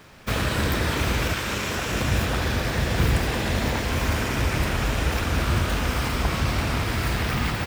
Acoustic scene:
street